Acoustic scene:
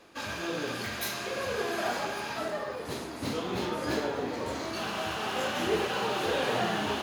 cafe